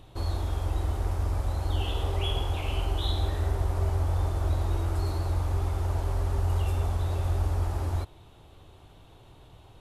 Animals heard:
Eastern Wood-Pewee, Scarlet Tanager